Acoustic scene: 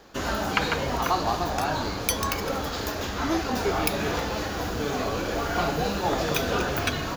restaurant